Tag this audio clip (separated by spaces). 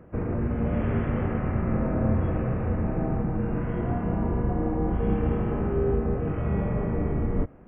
dark horror mysterious Mystery Suspenseful swelling tense tension Thriller